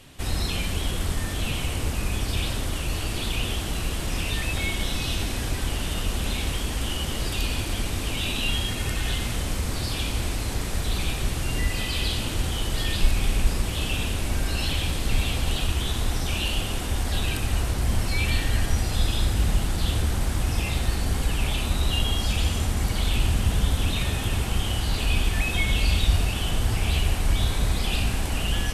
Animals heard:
Red-eyed Vireo, Wood Thrush